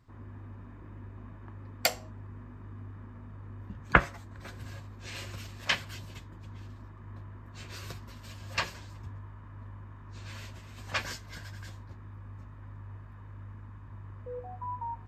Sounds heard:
light switch, phone ringing